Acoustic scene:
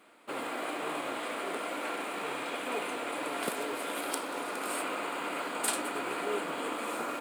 subway